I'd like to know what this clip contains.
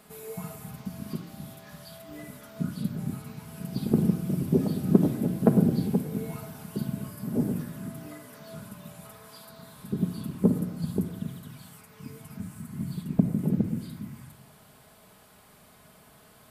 Ambience Wind
Ambient bird and cicada sounds South Pacific Summer.
door, Wind, field-recording, Ambiance